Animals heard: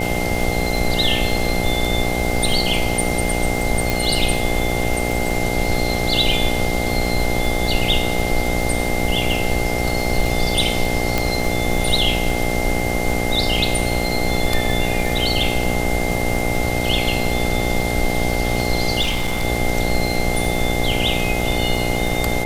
Black-capped Chickadee, Eastern Chipmunk, Hermit Thrush, Red-eyed Vireo